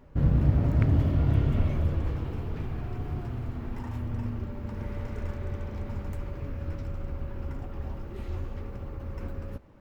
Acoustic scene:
bus